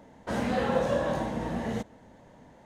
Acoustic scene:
crowded indoor